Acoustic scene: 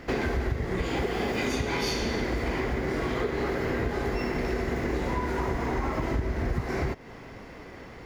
subway station